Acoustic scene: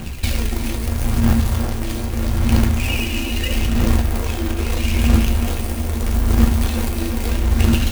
bus